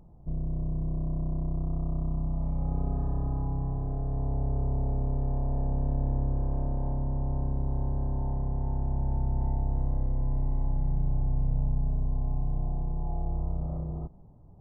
Intense Dark Noise
This was made from a 2-second stutter on a voice recording I was doing. I pulled it and played with it, looking for the various ways I could manipulate it. At one point it started sounding spooky and a bit dramatic. I kept going with it, and produced this.